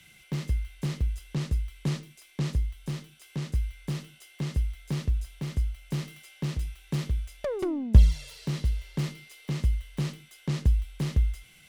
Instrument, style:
drum kit, latin